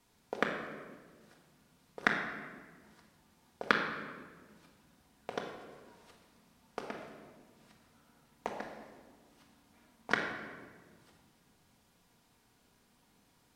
Footsteps, Sneakers, Tile, Slow
Hard-soled sneakers on a tile floor with a slow pace. Recorded using a Shure SM58 microphone.